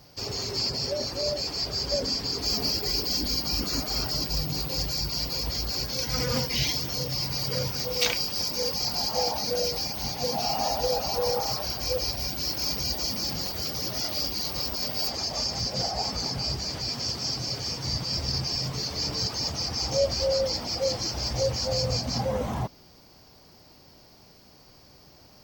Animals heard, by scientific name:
Cicada orni